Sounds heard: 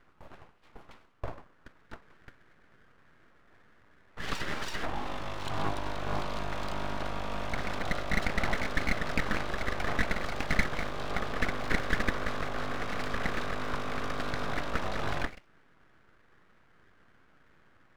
coffee machine, footsteps